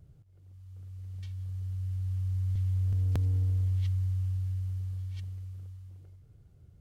I tried to create a perfect sweep, but it was harder than I expected. There is an annoying little damage in the middle. A good exercise for a sound nerd to repair.